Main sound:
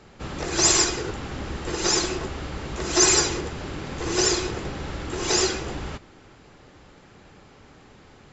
slide rail